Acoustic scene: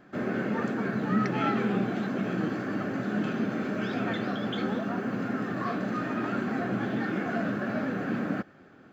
residential area